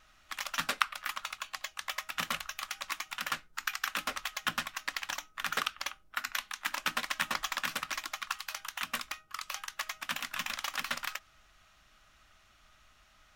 Typewriter typing test (typewriter turned off)
Typing sounds from my IBM Electric Typewriter Model 85 (the model 65 and 95 use the same keyboard module and will sound the same) with the typewriter turned off. I flip both power switches as well as push several non-keyboard buttons before I begin typing. This typewriter uses capacative buckling switches (model F) but with a keyboard assembly more similar to the membrane buckling spring keyboard (model M.)
keyboard, keystroke, mechanical, typewriter, typing, vintage